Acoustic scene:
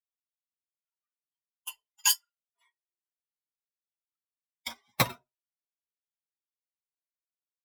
kitchen